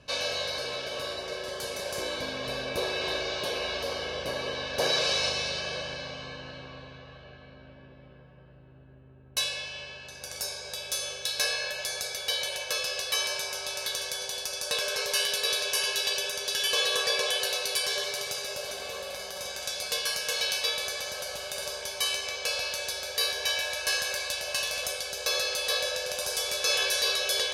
UFIP Ritmo Bounce Ride Medium 18 Inch Cymbal (Vintage Italian Rotocasted)
Vintage cymbal, probably from the 70s, made by Italian "Ear Crafted - Hand Made" company UFIP. I'm demo playing it, mono recorded in a dry room (Q-Factory rehearsal space in Amsterdam) with Shure SM58 going into MOTU Ultralite MK3. Some limiting.
rhythm, drums, drum, cymbal, crash, rhythmic, handmade, cymbals, UFIP, swing